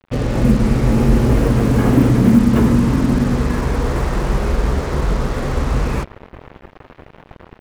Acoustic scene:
elevator